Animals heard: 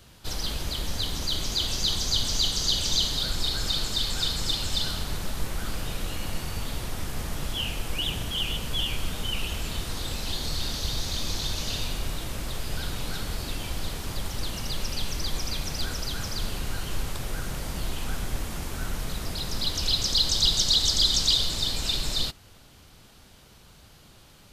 American Crow, Blackburnian Warbler, Eastern Wood pewee, Ovenbird, Red-eyed Vireo, Scarlet Tanager